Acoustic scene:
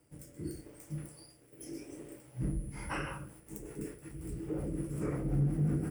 elevator